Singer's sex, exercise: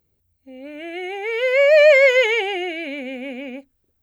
female, scales